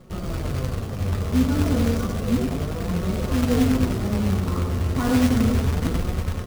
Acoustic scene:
bus